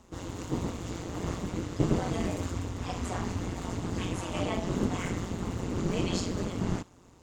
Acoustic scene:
subway